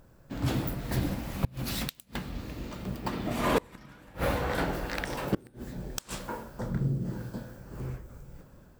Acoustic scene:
elevator